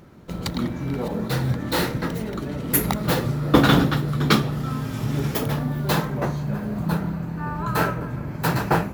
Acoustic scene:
cafe